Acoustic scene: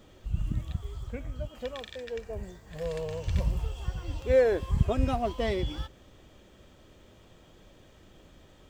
park